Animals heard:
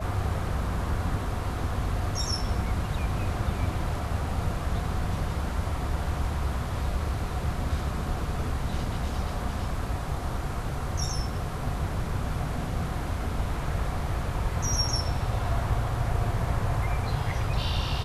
Red-winged Blackbird